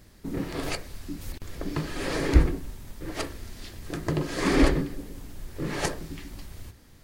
Leaning on Counter
A body rubbing against a wooden table with arms hitting intermittently.
body, table, movement, lean, counter, against